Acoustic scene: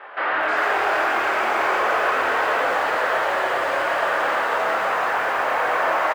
street